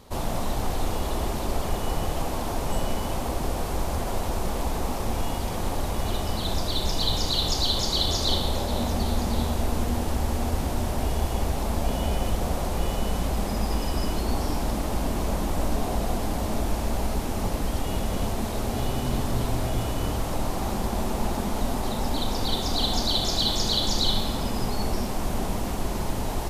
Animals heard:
Black-throated Green Warbler, Ovenbird, Red-breasted Nuthatch